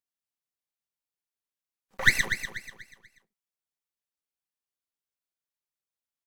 1-2 Laser gun
Czech, Panska, CZ